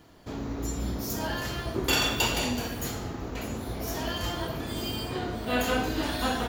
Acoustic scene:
cafe